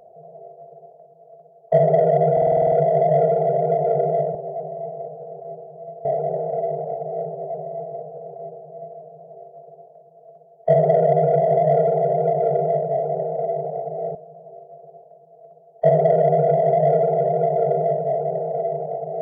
Slow higher-pitch sonar pings with a long decay.
Made in FL Studio 10